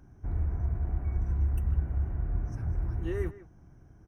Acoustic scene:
car